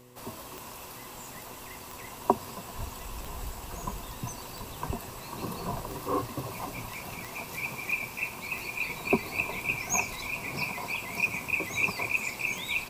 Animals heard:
Black-throated Apalis